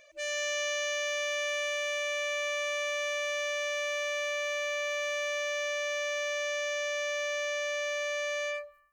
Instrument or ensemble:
alto saxophone